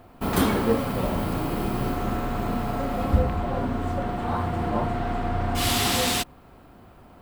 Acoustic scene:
subway